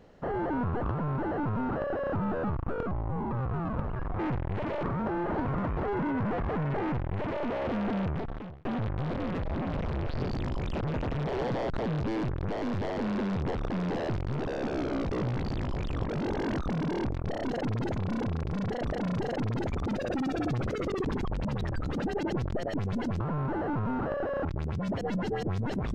This is noise generated by 20 different LFOs on a single oscillator. Some are very high frequency , some are low. The overall sound sort of sounds like ring modulation and can be used as some crazy sci-fi background noise.
am, analog, harsh, noise, random, sci-fi